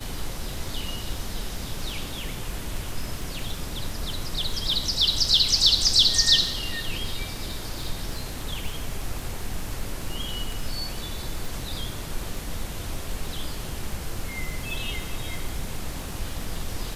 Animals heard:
Blue-headed Vireo, Hermit Thrush, Ovenbird